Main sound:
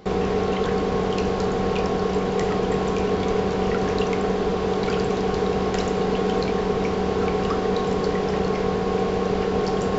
pump